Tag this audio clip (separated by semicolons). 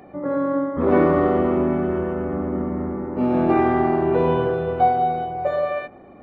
Free; Piano; Music; Loop; Guitar; Beat; Sound